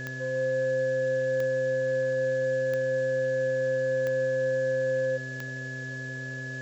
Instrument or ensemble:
baroque bass recorder